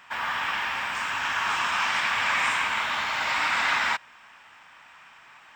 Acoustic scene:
street